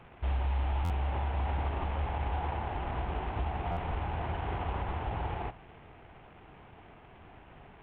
Night sounds recorded in the countryside near Moscow. Dog barking, human voices, a bit of drunk laugh and scream. a car passes nearby and train at the background. complete with the sounds of a plane flying in the sky and the night activity of insects. 18th august 2013, 23:00 pm
recorded with Tascam dr-40 (built-in mics).